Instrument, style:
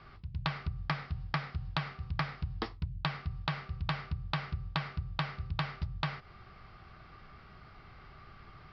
drum kit, punk